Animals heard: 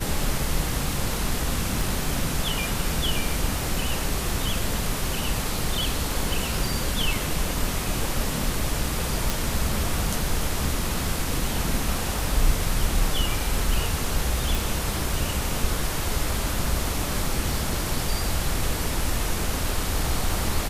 American Robin